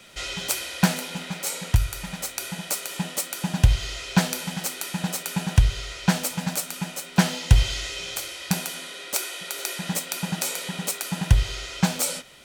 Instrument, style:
drum kit, jazz